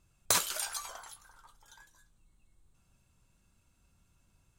Bottle Smash FF174
1 medium/high pitch bottle smash, extended breaking, liquid, hammer
medium-pitch, bottle-breaking, Bottle-smash